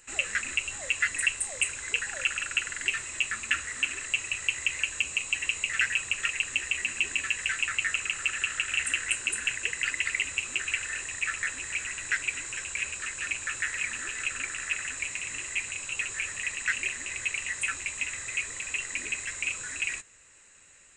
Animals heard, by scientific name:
Boana bischoffi, Leptodactylus latrans, Physalaemus cuvieri, Sphaenorhynchus surdus